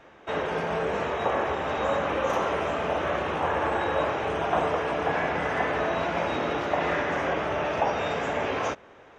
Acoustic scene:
subway station